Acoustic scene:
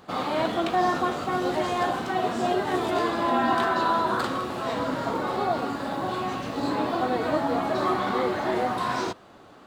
crowded indoor